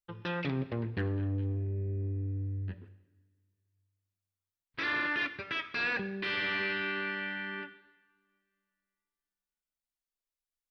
Funky Tele G@125 bpm
The track contains 2 "movement" parts played around G (G7) chord, 125 bpm, neck and bridge pickup respectively. After there are 4 elements that may be used as a "spice" or for modification of the "movement"